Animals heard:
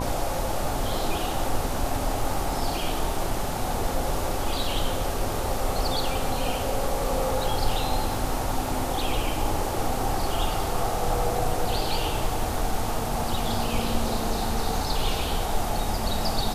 Ovenbird, Red-eyed Vireo